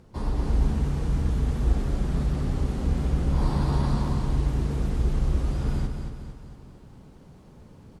An Airplane that left Amsterdam Airport Schiphol a short while ago, passes me sleeping. I haven't heard it but my Olympus WS-100 registered it because I didn't switch it off when I fell asleep.